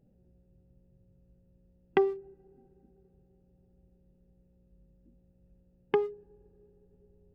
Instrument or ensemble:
electric guitar